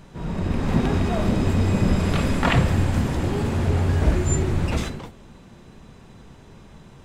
tram arrive
Description: This is the sound of the arrival of the tram recorded in the street around the UPF campus. The background noise it's due to the wind and some people talking. It was recorded at 14:00
Recorded using Zoom H4, normalized and fade-in/fade-out added with Audacity.